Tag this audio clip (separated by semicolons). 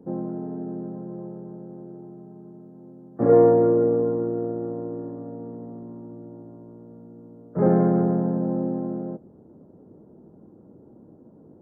eerie; hip-hop; progression; serious